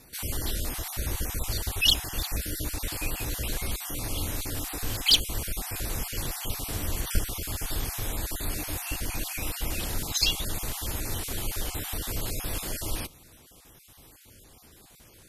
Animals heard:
Chinese Hwamei, Hawaii Amakihi, House Finch